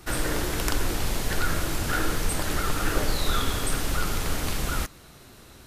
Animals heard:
American Crow, Red-winged Blackbird